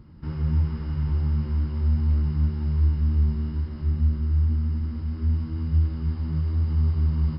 Spooky humming sound. Recorded with my Blue Yeti, EQ'd, and paulstretched in Audacity.
anxious, creepy, haunted, humming, nightmare, scary, sinister, spooky, suspense